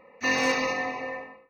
Sounds used in the game "Unknown Invaders".
But these specific ones, were very remixed, changed, etc, etc... to fit to the game, and to give a "different" feeling.
space, game, ufo, ship, alien